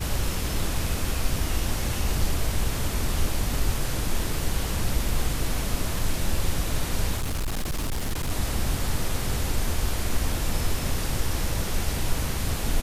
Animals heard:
Black-throated Green Warbler, Scarlet Tanager